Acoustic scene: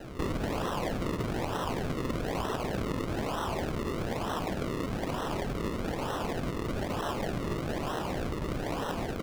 street